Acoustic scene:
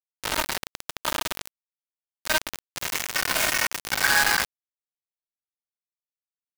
cafe